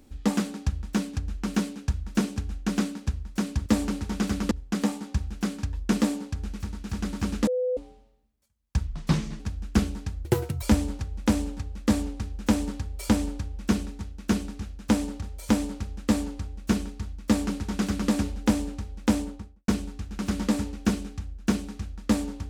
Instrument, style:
drum kit, rock